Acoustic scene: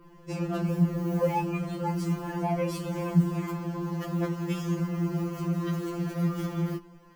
subway